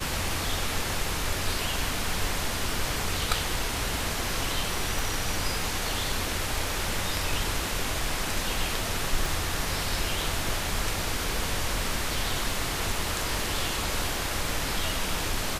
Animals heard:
Black-throated Green Warbler, Red-eyed Vireo